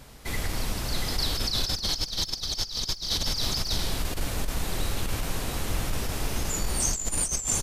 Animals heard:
American Robin, Black-throated Green Warbler, Blackburnian Warbler, Ovenbird